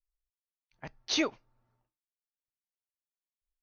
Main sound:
sneeze